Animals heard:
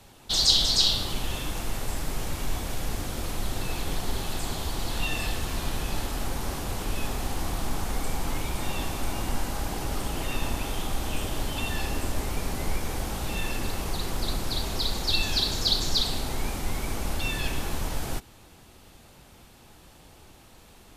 Blue Jay, Ovenbird, Red-eyed Vireo, Tufted Titmouse